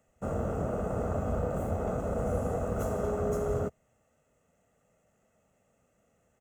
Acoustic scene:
subway station